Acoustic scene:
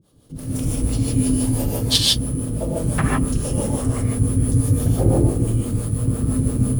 elevator